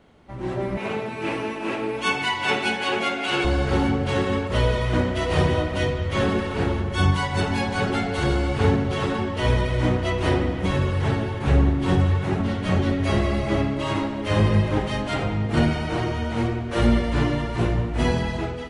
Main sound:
violin